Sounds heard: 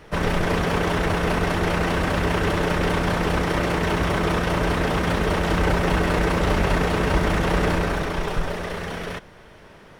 truck, motor vehicle (road), vehicle